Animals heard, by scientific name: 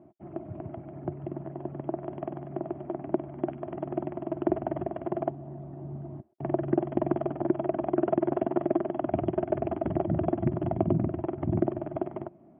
Tettigonia cantans